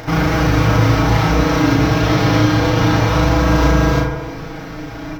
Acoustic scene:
residential area